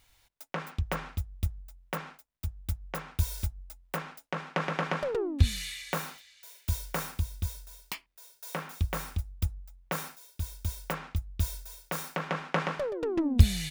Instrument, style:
drum kit, rock